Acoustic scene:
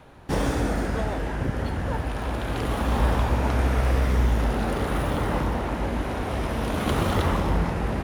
street